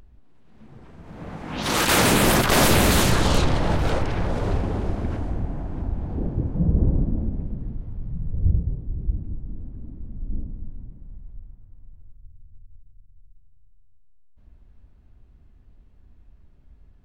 A high-energy, electric-sounding explosion. It might be a plasma charge, an antimatter bomb, a broken warp drive, or something else.
alien, antimatter, bomb, electric, explosion, plasma, radiation, sci-fi